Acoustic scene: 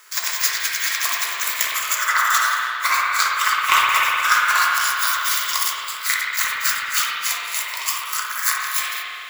restroom